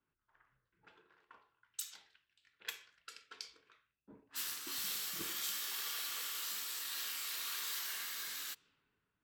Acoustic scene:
restroom